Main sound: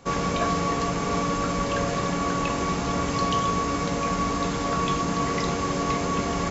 pump